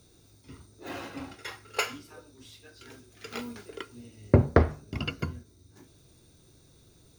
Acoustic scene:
kitchen